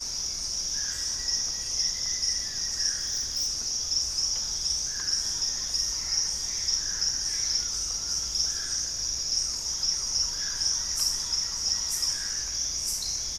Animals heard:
Black-faced Antthrush, Collared Trogon, Gray Antbird, Plain-winged Antshrike, Purple-throated Fruitcrow, Thrush-like Wren